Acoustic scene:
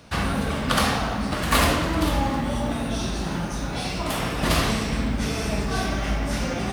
cafe